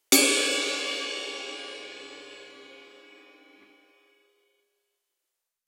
ZildjianKCustom20MediumRideCymbalWash
Zildjian K Custom 20 Inch Medium ride cymbal sampled using stereo PZM overhead mics. The bow and wash samples are meant to be layered to provide different velocity strokes.